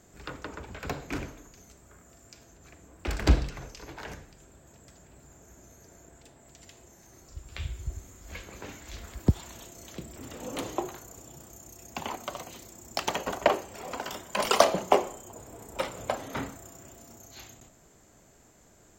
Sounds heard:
wardrobe drawer open close, window open close